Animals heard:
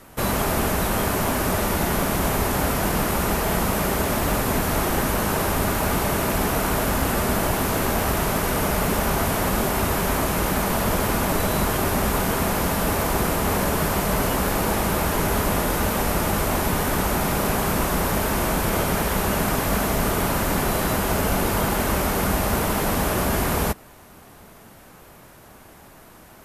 White-crowned Sparrow, unidentified bird